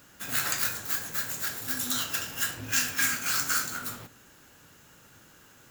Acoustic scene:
restroom